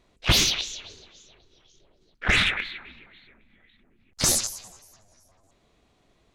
Sifi Gun
This was made as more of a sifi air rifle rather than a "laser" pistol. However it can still work both ways. The track has three sound effects. They all have a "similar" sound but some very in pitch or tempo.
air, gun, laser, launcher, pistol, rifle, rocket, sifi